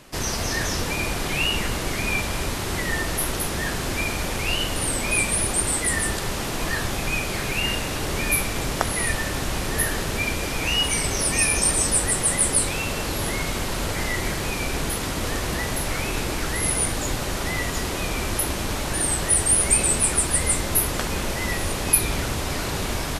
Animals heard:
Chestnut-capped Brushfinch, Yellow-backed Oriole